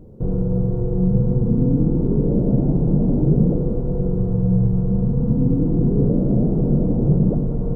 Kaiju Lab Interior Ambience #1
Laboratory/Control Room ambiance reminiscent of 1960s science fiction films. Created with Reaktor 5.8
Laboratory, Ambient, Kaiju, Sci-Fi